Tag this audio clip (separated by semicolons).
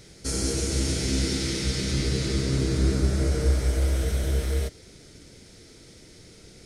rite; scary; sinister; hell; blood; ghost; sacrifice; dark; bass; horror; ritual; creepy; sect; haunted; field-recording; spirit; terror